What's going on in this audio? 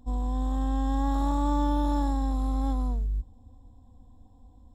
old navy glory
glory, navy, old